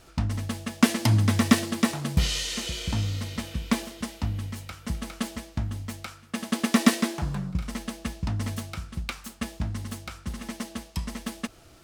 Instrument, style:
drum kit, latin